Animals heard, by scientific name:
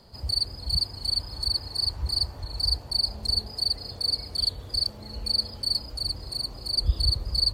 Gryllus campestris